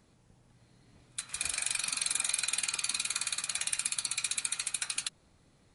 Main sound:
bicycle